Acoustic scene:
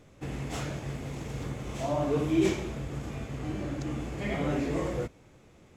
cafe